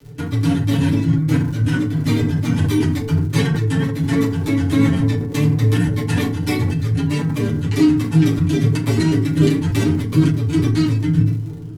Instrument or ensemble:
acoustic guitar